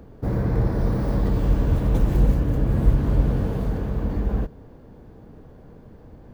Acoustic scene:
car